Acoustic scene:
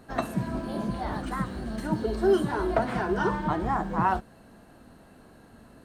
restaurant